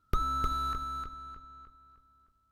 Q harsh bleep plus click delay at 100 bpm variation 2 - E4
This is a harsh bleep/synth sound with an added click with a delay on it at 100 bpm. The sound is on the key in the name of the file. It is part of the "Q multi 001: harsh bleep plus click delay at 100 bpm" sample pack which contains in total for variations with each 16 keys sampled of this sound. The variations were created using various filter en envelope settings on my Waldorf Q Rack. If you can crossfade samples in you favourite sampler, then these variations can be used for several velocity layers. Only normalization was applied after recording.